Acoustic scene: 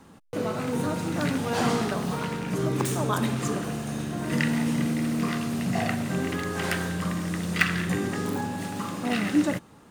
cafe